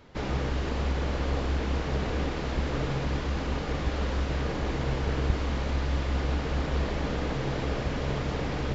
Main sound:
fan